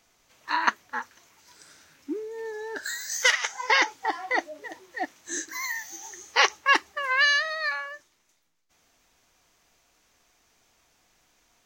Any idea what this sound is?
Aukward smile
Awkward-smile bad-smile smile laughing-loud smiling fun audacity funny
audacity, Awkward-smile, bad-smile, fun, funny, laughing-loud, smile, smiling